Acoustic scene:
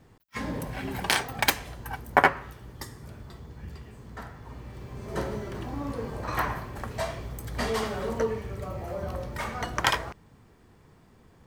restaurant